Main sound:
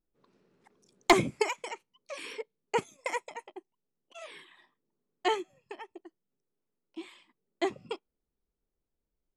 laughter